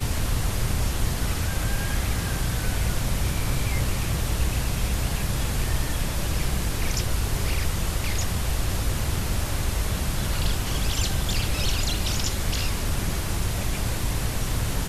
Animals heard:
White-browed Sparrow-Weaver